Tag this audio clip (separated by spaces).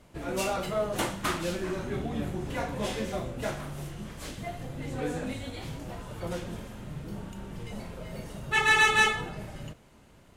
cafe france lunch paris parsian